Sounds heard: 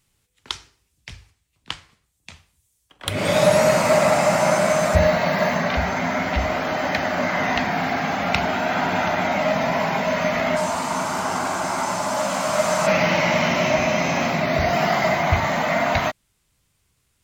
footsteps, vacuum cleaner